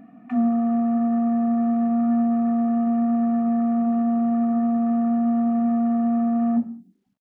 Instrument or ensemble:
renaissance organ